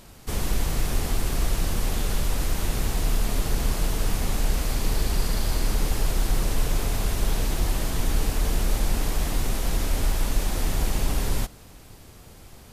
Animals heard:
Pine Warbler